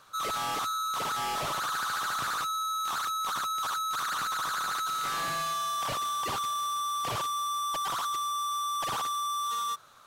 this is some feedback that was recorded in the studio after we had finished recording some songs, it was just something to do, the effect pedal used in this is a 'electro-harmonix polychorus'. some interesting sounds in there